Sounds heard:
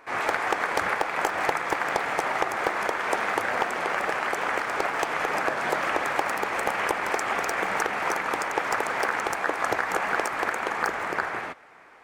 applause, human group actions